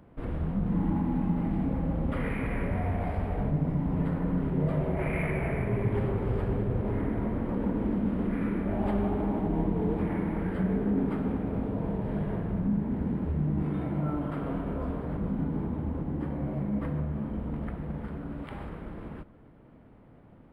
H002 haunted liontamer
Sounds for a horror ride or haunted house.
dark, ghosts, halloween, haunted-sounds, scary